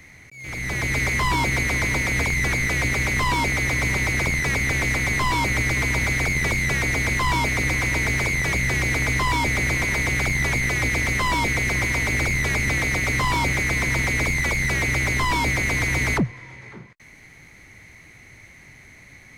Made on a Waldorf Q rack
screech, waldorf, synthesizer, loop, harsh, noise, 120bpm